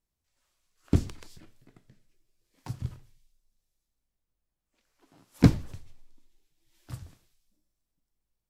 Sturz - aus dem Stand, 2x
Sound of a person falling from a standing position